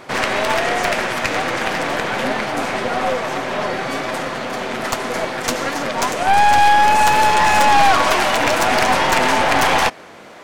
WALLA Ballpark cheering and booing
This was recorded at the Rangers Ballpark in Arlington on the ZOOM H2. The crowd cheers, then boos, then cheers again.